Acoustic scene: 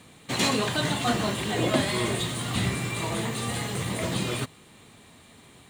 crowded indoor